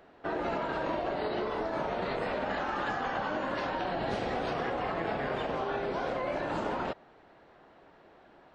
oompah pah
Nat sound recorded with an Olympus Pocket digital recorder at an Oktoberfest celebration in Huntington Beach California, USA.
sound, nat, oktoberfest